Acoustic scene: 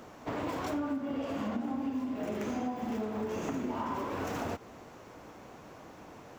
subway station